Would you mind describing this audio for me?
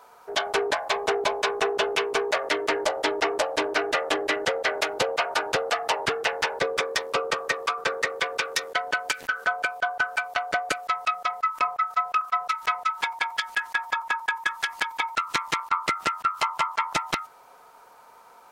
A sound sequence captured from different points of my physical model and different axes. Some post-processing (dynamic compression) may present.
finite-element-method, synthesis, weird